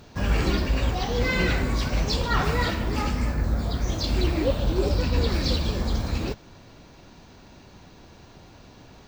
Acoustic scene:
park